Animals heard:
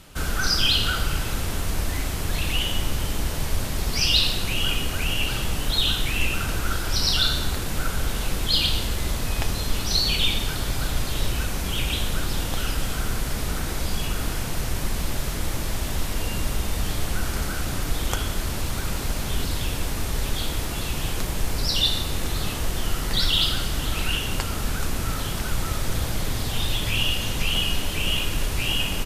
American Crow, Great Crested Flycatcher, Hermit Thrush, Ovenbird, Red-eyed Vireo